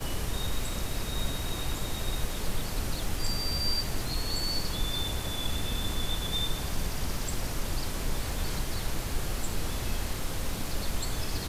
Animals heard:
Blue Jay, Magnolia Warbler, Northern Parula, White-throated Sparrow